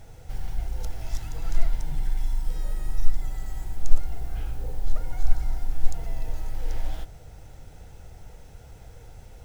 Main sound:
mosquito